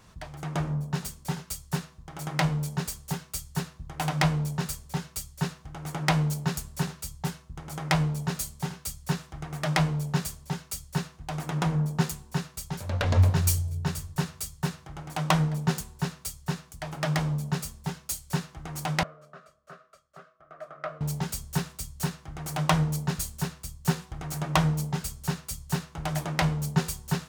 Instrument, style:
drum kit, latin